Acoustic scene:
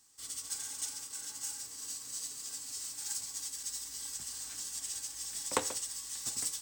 kitchen